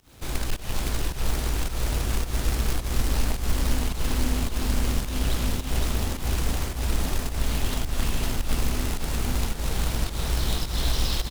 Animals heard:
Ovenbird, Red-eyed Vireo